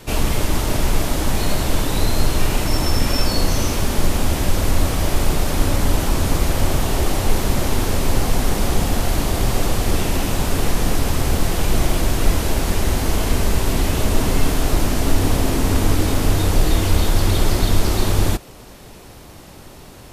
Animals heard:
American Robin, Black-throated Green Warbler, Eastern Wood pewee, Ovenbird, Red-breasted Nuthatch